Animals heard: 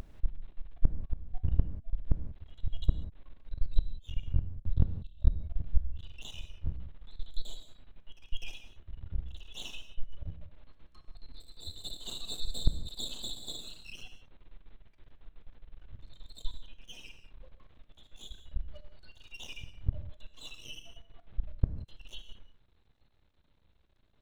Ovenbird, Red-eyed Vireo